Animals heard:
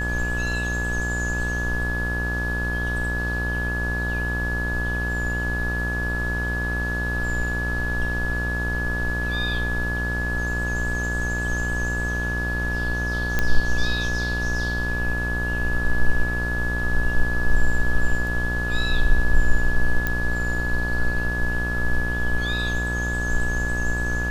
American Crow, American Robin, Black-and-white Warbler, Blue Jay, Brown Creeper, Ovenbird, Pine Warbler, Rose-breasted Grosbeak